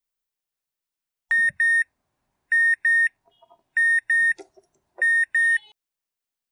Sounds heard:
alarm